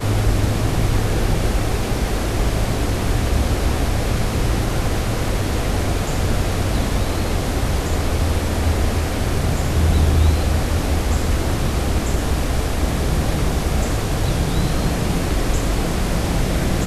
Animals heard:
Eastern Wood-Pewee